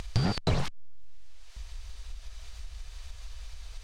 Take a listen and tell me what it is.
a speaking educational toy run through a homemade bit-crushing and pith-shifting effects box. VERY lo-fi (because I like that sort of thing)